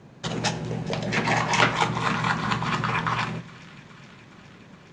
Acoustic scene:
restroom